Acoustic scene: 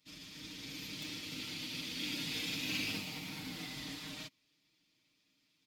residential area